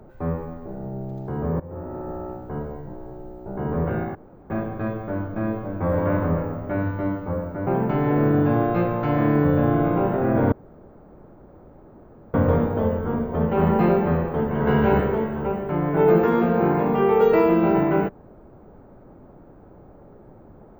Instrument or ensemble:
solo piano